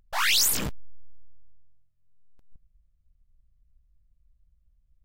A warp or teleport.
adventure, effect, fairy, fantasy, game, game-sound, magic, magical, magician, rpg, sparkly, spell, teleport, video-game, wand, warlock, warp, witch, wizard